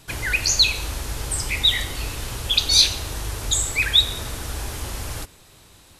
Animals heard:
Gray Catbird